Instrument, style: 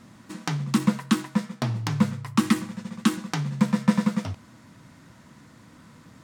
drum kit, funk